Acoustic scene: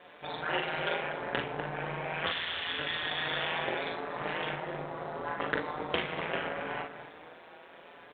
park